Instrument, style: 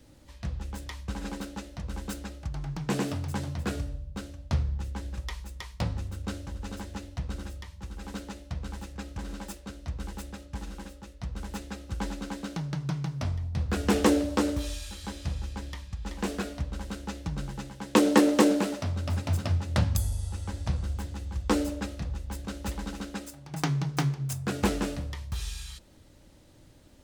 drum kit, latin